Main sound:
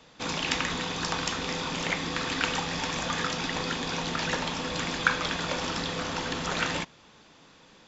pump